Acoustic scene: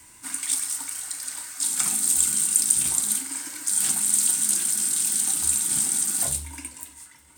restroom